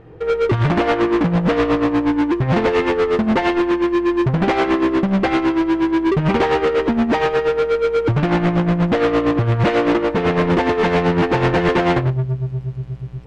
piano+synth2
July 19, 2019. Audacity + Arturia Minibrute + Yamaha Clavinova. With a weird filter and a cool vibe. Enjoy.
analog, clavinova, funny, yamaha, piano, arturia, synthesizer, minibrute, loop, fun, digital, electronic